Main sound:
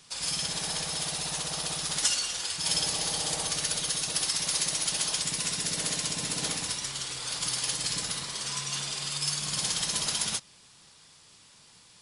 jackhammer